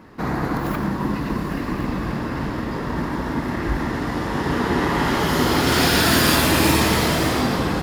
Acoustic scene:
residential area